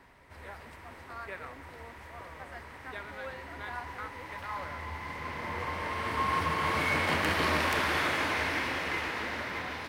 walking through berlin
Walking along "Kastanienallee" in Berlin on a sunny day in spring. Recorded with Soundman OKM.
City, Traffic, Walking